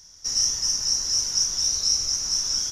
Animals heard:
Black-faced Antthrush, Piratic Flycatcher, Thrush-like Wren